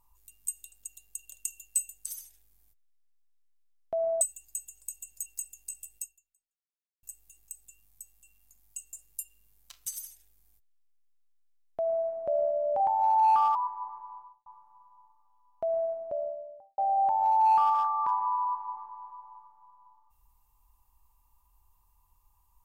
TAI cep melodi 000
This is a melody for my mobile. I want my cellphone rings but not disturbs anyone. If I don't hear the tea spoon noise, the break time bell of the facility rings.
bell, spoon, mobile, alarm, non-disturbing, melody, reverb, tea, phone